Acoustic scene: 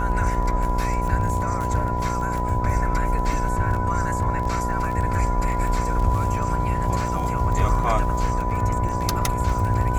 car